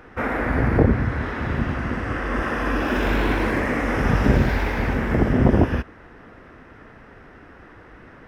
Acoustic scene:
street